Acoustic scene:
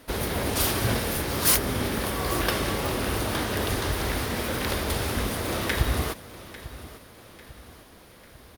subway station